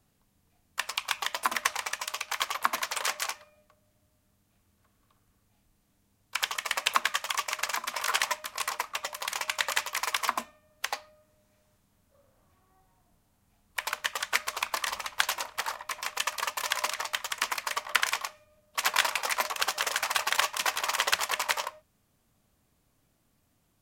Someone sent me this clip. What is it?
buckling spring keyboard typing
Typing at various speeds on a 1981 IBM Model F buckling spring keyboard.
keyboard-typing, hacking, buckling-spring, typing, key-press